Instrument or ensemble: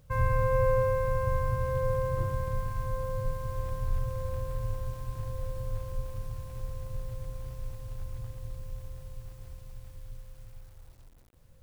grand piano